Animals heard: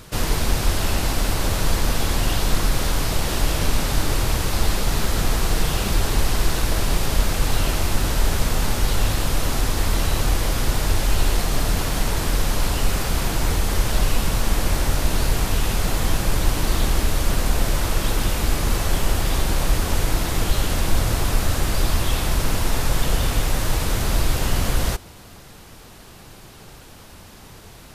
Red-eyed Vireo